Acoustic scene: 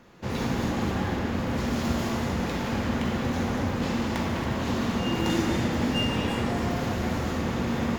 subway station